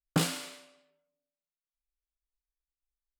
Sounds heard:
snare drum, drum, percussion, musical instrument, music